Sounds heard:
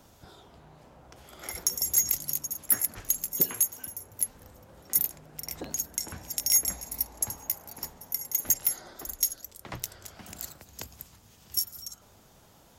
footsteps, keyboard typing, keychain